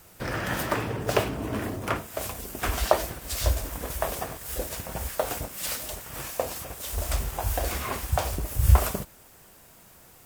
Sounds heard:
footsteps, window open close